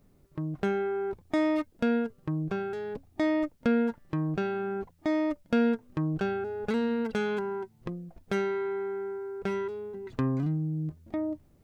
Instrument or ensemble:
acoustic guitar